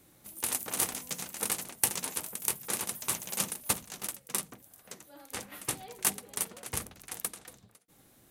SonicSnap HKBE 02
Beads on a rope hitting a door.